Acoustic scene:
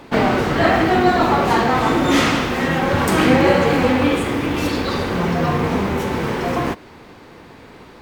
subway station